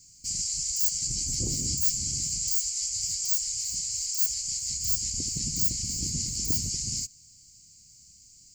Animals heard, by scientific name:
Ephippiger diurnus